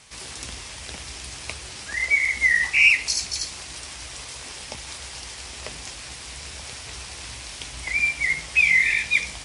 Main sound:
rain